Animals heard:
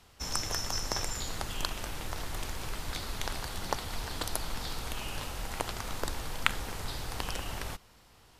Ovenbird, Scarlet Tanager, Winter Wren